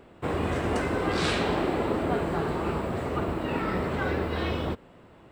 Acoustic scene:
residential area